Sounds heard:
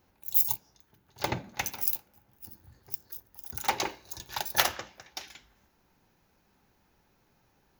door open close, keychain